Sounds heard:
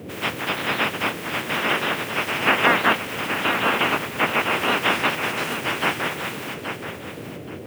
fowl, livestock and farm animals and working animals, animal